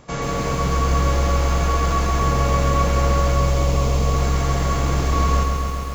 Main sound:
fan